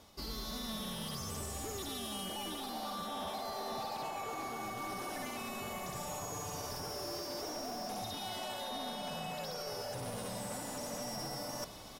block box 4
using a frequency filter by setting its Oscillations in variable arrays I was able to make most of these sounds. Also vocoding and feedbacks and feed throughs were happening. then they were altered in audacity.